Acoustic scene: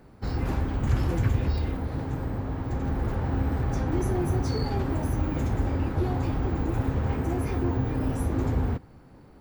bus